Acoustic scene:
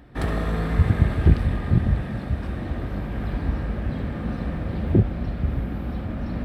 residential area